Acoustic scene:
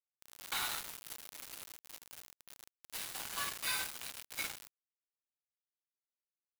crowded indoor